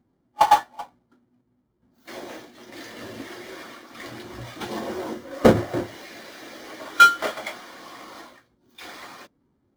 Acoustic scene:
kitchen